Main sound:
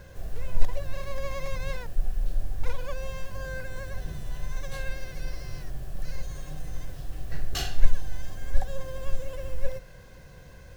mosquito